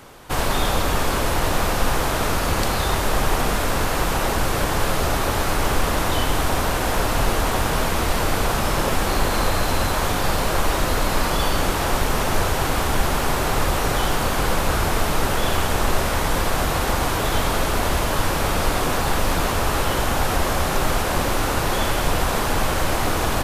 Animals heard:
Black-throated Blue Warbler, Blue-headed Vireo